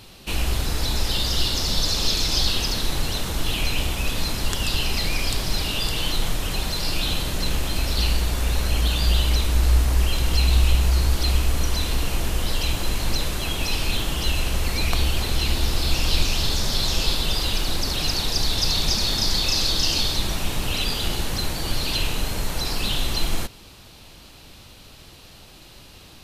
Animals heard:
American Robin, Ovenbird, Red-eyed Vireo, Scarlet Tanager